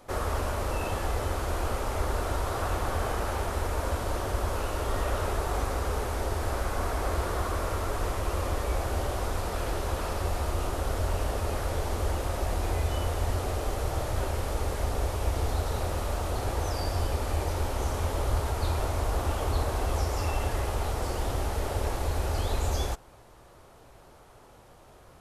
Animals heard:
Red-winged Blackbird, Wood Thrush, unidentified bird